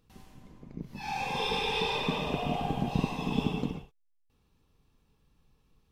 creepy distant laughter
I used this for a horror game mod, hence the rumbling sound in the background
creepy, english, female, girl, laugh, speak, talk, voice, woman